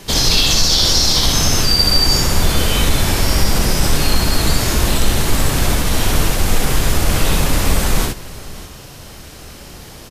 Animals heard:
American Robin, Black-throated Green Warbler, Hermit Thrush, Ovenbird, Red-eyed Vireo